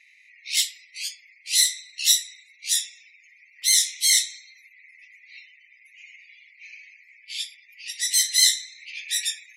Calls from two Sun Conures. This recording has been filtered to remove people talking, but the bird calls are not affected. Recorded with an Edirol R-09HR.
zoo, rainforest, jungle, parrot, parakeet, aviary, exotic, tropical, conure, bird, birds